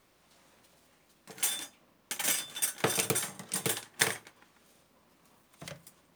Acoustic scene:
kitchen